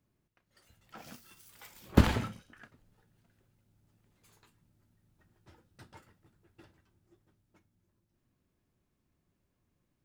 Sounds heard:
thump and thud